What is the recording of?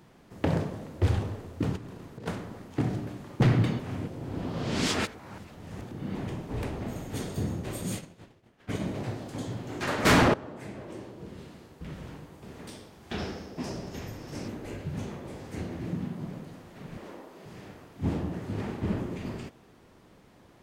foot steps ste
a passenger goes upstairs and downstairs.
downstair, foot, steps, upstair